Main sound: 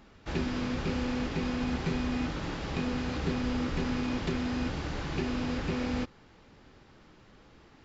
slide rail